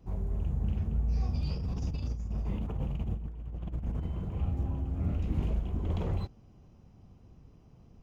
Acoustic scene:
bus